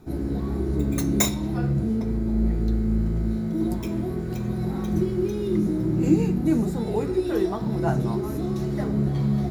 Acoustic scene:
restaurant